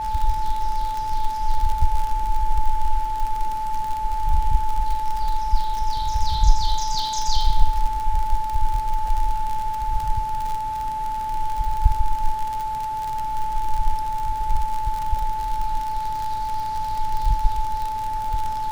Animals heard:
Ovenbird